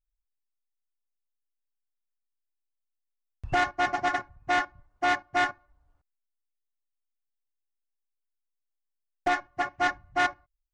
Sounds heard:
vehicle horn and car horn and honking, car, motor vehicle (road), vehicle, alarm